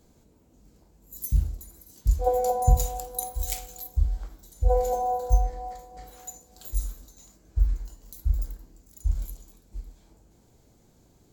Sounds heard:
footsteps, keychain, phone ringing